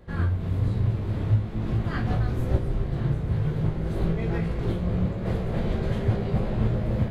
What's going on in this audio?
London Underground: Bakerloo line (overground) ambience
Sound of the Bakerloo line on the London Underground 'Tube' system. Recorded with binaural microphones on the train.
announcement, arrival, binaural, departing, departure, england, field-recording, headphones, london, london-underground, metro, platform, rail, railway, railway-station, station, subway, train, trains, train-station, transport, tube, underground